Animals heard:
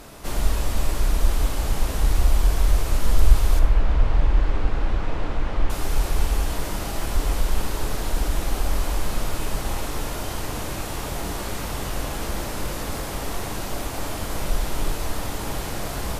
Red-breasted Nuthatch